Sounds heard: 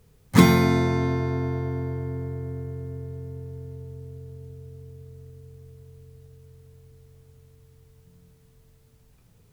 acoustic guitar, strum, guitar, plucked string instrument, musical instrument, music